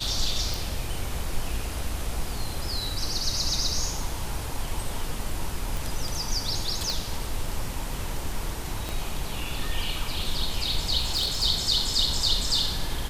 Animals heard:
Black-throated Blue Warbler, Chestnut-sided Warbler, Ovenbird, Unknown